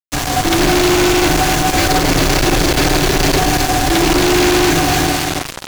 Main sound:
slide rail